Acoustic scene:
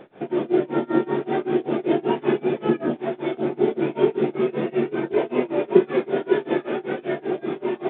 park